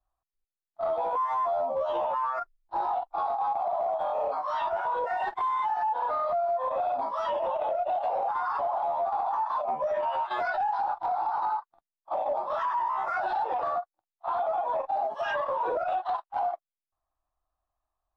scream convolution chaos
The scream male_Thijs_loud_scream was processed in a home-made convolution-mixer (Max/MSP) where it was mixed with the convolution of it's own sound, but at different times. Pure chaos.
noise, chaos, processed, fx